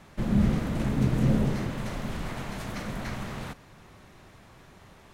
Some distant thunders, some gentle rain, it woke me up, so I took revenge by capturing its sound and locking it away in a digital file. Recording chain" Rode NT4 (stereo mic) - Edirol R44 (digital recorder), easiest thing to set up in a sleep-deprived state :)